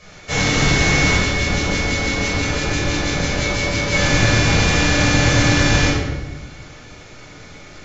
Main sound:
pump